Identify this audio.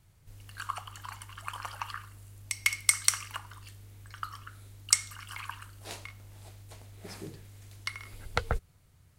Paintbrush being cleaned in a jar - faster version
paintbrushes, painting, jar